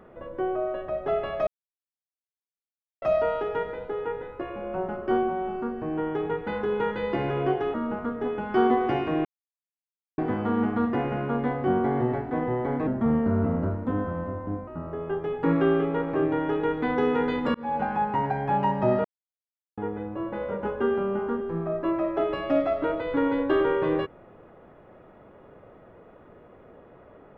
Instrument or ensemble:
solo piano